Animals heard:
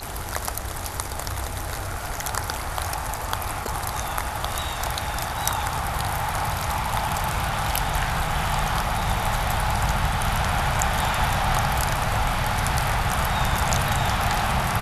Blue Jay